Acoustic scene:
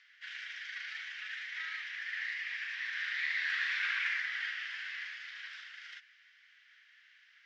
residential area